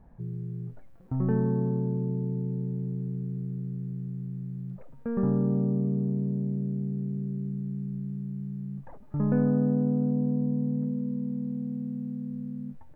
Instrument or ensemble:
electric guitar